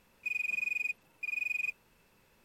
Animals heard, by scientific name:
Oecanthus pellucens